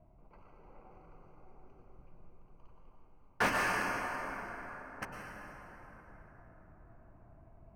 Closing a sliding gate. The gate locks.
sliding-gate, closing-gate, OWI, locking-gate, slide, gate, lock